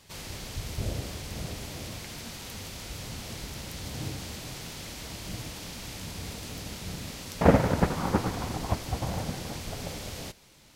Recorded with my old Zoom H2 in my backyard. 10:00 pm 10/07/2014